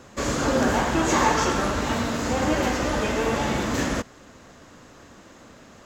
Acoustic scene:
subway station